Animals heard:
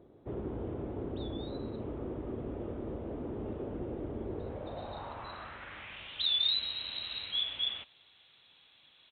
Eastern Wood pewee, Winter Wren